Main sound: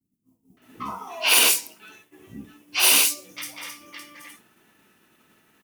sniff